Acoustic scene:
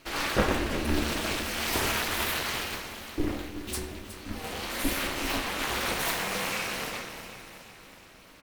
elevator